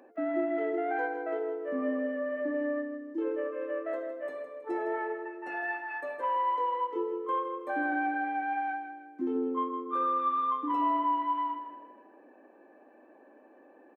Short quick classical instrumental with lutes and flutes. 1600s-sounding but can be 1700s, 1500s, etc. Hope you like it, enjoy!